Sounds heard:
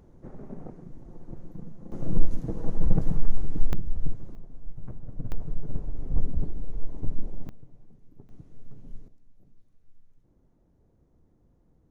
thunder, wind, bird, bird vocalization and bird call and bird song, wild animals, animal, thunderstorm